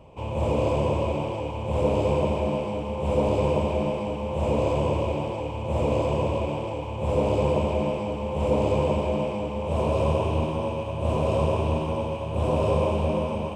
These sounds are made with vst instruments by Hörspiel-Werkstatt Bad Hersfeld